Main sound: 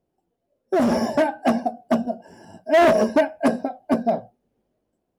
cough